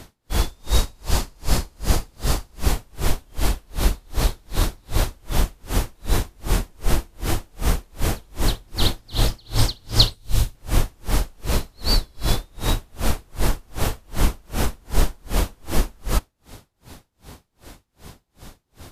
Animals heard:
American Crow, Eastern Wood pewee, Ovenbird, Red Squirrel